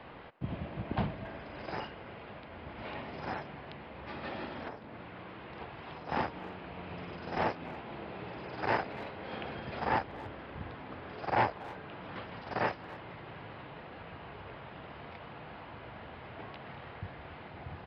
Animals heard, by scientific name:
Aleeta curvicosta